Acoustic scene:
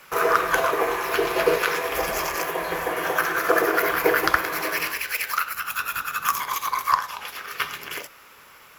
restroom